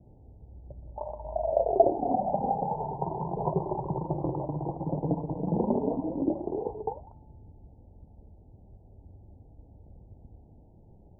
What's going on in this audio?
Water poured into a glass. A selection of 4 microphones and 3 different pour rates but labelling has been lost! Microphones were: Beyer MCE86, Samson C03 on super-cardioid, Behringer C2, AKG C1000 on hyper-cardioid. All the same placement (selected for splash, glass ring and bubbles); Behringer UB802 mixer and Zoom H1 recorder.
glass, liquid, pour, pouring, splash, trickle, water